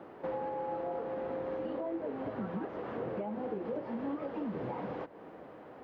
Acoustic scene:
bus